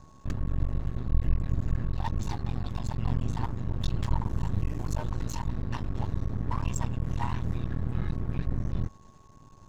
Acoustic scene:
car